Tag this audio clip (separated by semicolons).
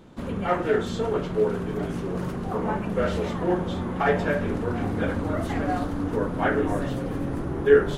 Tram; Ride; Gate; Terminal; Field-Recording; Transportation; Shuttle; Baggage; Airport; Claim; Orlando